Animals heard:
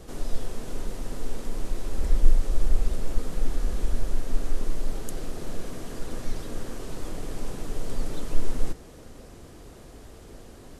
Hawaii Amakihi